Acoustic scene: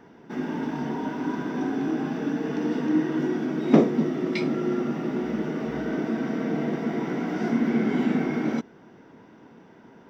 subway